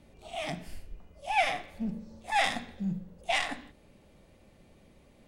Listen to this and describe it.
AmCS JH TI24 m iiii 'je 'je
Sound collected at Amsterdam Central Station as part of the Genetic Choir's Loop-Copy-Mutate project
Amsterdam, Central-Station, Time